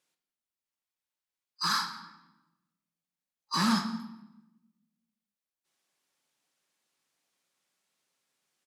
oh - Startled surprise
Sounds recorded for a personal project. I recorded myself doing different kinds of low, soft surprise sounds and shifted the pitch to a more female voice range.
awe, female, oh, surprise, voice, woman